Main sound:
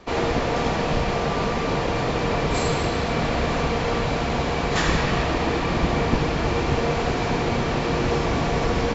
fan